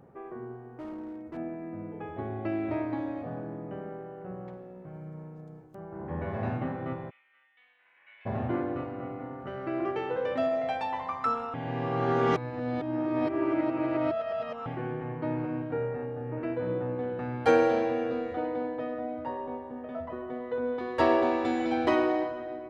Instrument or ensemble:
solo piano